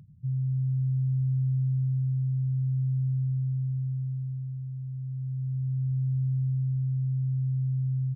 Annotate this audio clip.
created with synthesizer